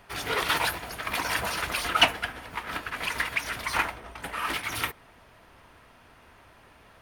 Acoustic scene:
kitchen